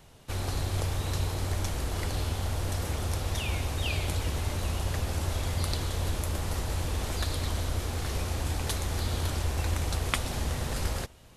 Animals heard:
American Goldfinch, Eastern Wood-Pewee, Tufted Titmouse